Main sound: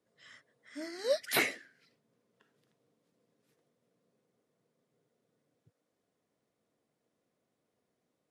sneeze